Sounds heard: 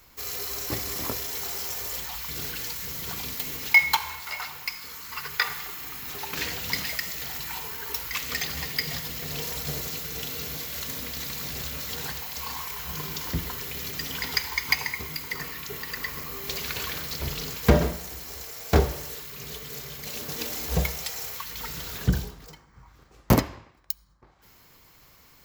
cutlery dishes, running water